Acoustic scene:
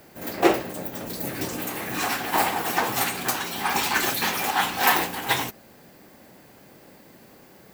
kitchen